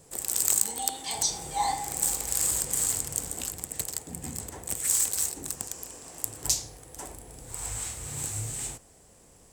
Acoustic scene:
elevator